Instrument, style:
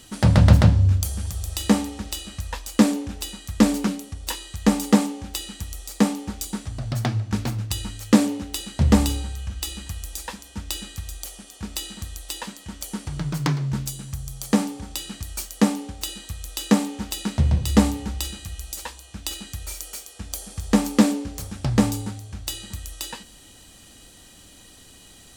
drum kit, latin